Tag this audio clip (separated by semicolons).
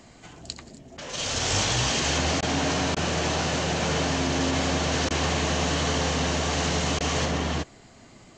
ball; demolition; excavator; wrecking